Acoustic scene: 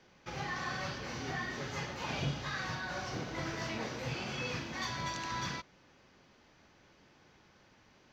crowded indoor